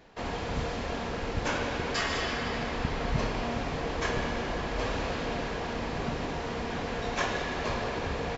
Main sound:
fan